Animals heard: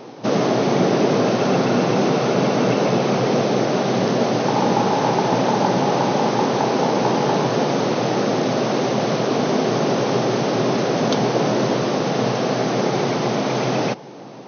Northern Flicker, Yellow-bellied Sapsucker